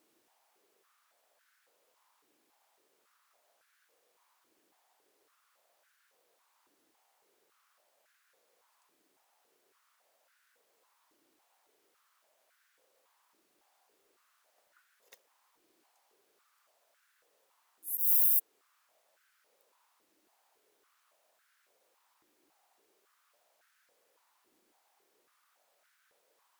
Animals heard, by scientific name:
Eupholidoptera forcipata